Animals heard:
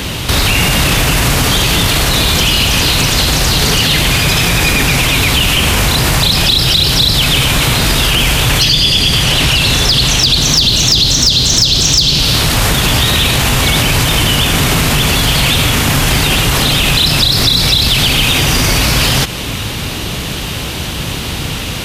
American Robin, Chestnut-sided Warbler, Mourning Warbler, Ovenbird, Red-eyed Vireo